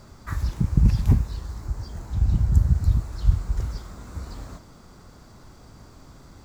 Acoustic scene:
park